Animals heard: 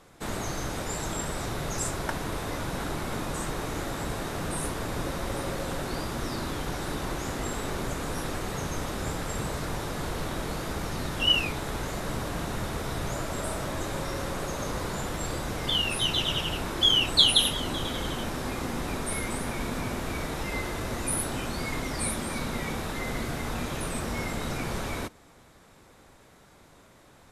Golden-faced Tyrannulet, Steely-vented Hummingbird, Yellow-backed Oriole